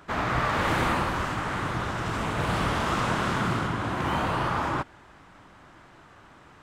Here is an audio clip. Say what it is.
delphis AMBIENT MOTORWAY LOOP
recording on a bridge above the motorway. you loop this file to make it endless.
loop, car, ambient, motorway, h4, engine